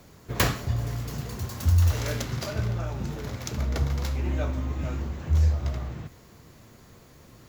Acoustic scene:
cafe